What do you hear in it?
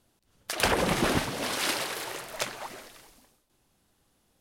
Splash Pool
Audio of someone jumping into a swimming pool 3.5m x 7m.